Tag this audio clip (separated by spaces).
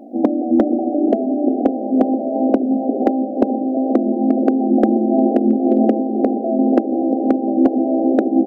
loop electro bass ableton music electronic drum live rhythmic pop beat harmonix synth dance